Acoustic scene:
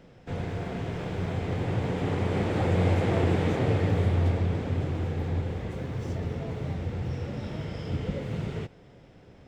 subway